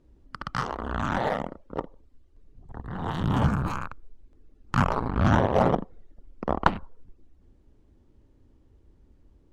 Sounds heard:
zipper (clothing), domestic sounds and home sounds